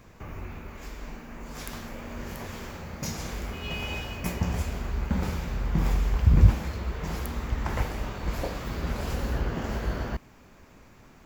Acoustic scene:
elevator